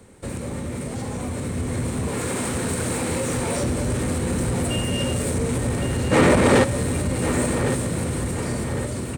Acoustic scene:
subway station